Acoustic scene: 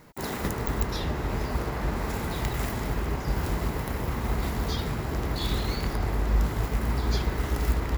park